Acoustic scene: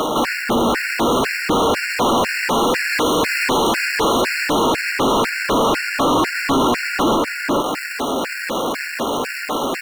residential area